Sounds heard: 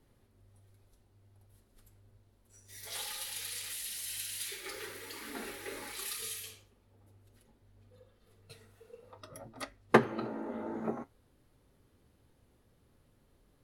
coffee machine, running water